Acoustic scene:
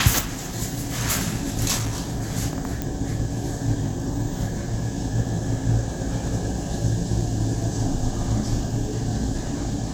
elevator